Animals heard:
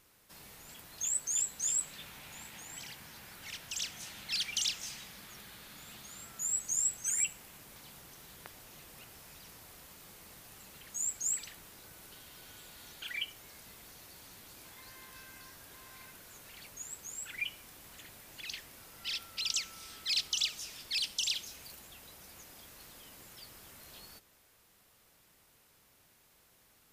Common Bulbul, Red-cheeked Cordonbleu, White-browed Sparrow-Weaver